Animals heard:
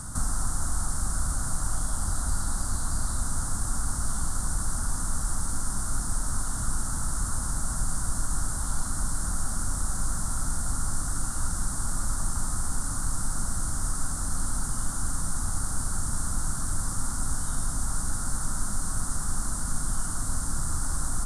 Blue-headed Vireo, Ovenbird